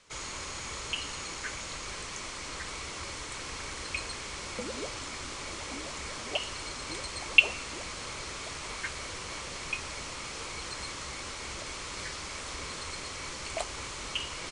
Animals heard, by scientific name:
Sphaenorhynchus surdus